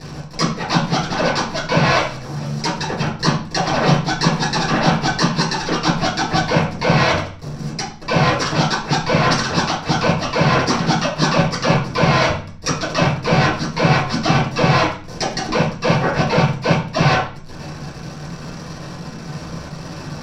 93bpm jackgarrison scratch dubs1
Here is a scratch track for taking apart and adding to an audio composition. The actual sample is 'HUAH!' It sounds like a crash sample.